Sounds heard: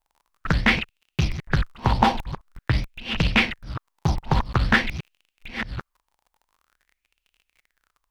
scratching (performance technique), musical instrument, music